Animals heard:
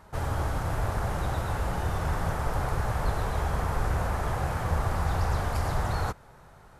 American Goldfinch